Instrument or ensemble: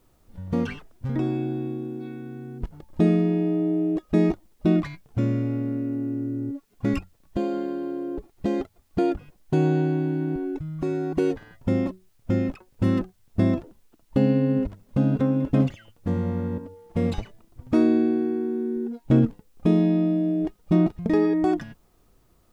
acoustic guitar